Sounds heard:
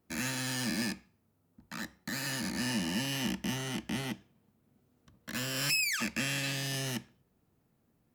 screech